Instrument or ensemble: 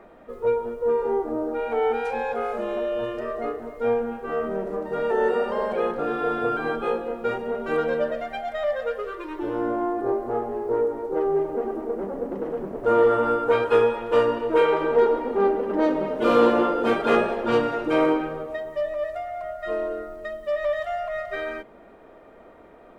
wind octet